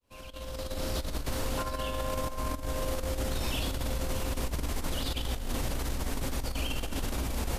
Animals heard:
Ovenbird, Red-eyed Vireo